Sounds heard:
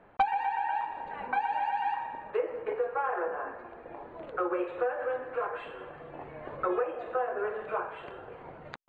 alarm